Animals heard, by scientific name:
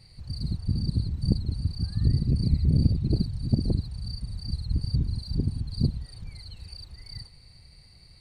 Gryllus campestris